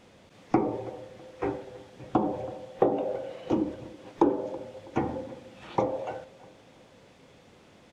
Footsteps...
NOTE:
These are no field recordings but HANDMADE walking sounds in different speeds and manners intended for game creation. Most of them you can loop. They are recorded as dry as possible so you should add the ambience you like.
HOW TO MAKE THESE:
1. First empty two bottles of the famous spanish brandy Lepanto.
2. Keep the korks - they have a very special sound different from the korks of wine bottles.
3. Then, if you're still able to hit (maybe you shouldn't drink the brandy alone and at once), fill things in a flat bowl or a plate - f. e. pepper grains or salt.
4. Step the korks in the bowl and record it. You may also - as I did - step the korks on other things like a ventilator.
5. Compress the sounds hard but limit them to -4 db (as they sound not naturally if they are to loud).